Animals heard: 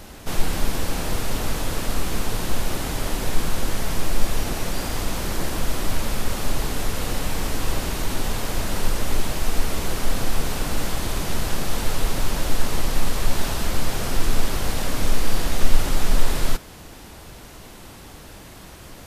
Black-throated Green Warbler